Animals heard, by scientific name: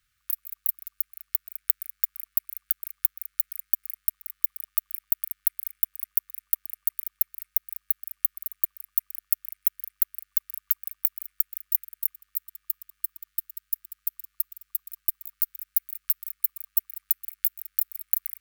Barbitistes kaltenbachi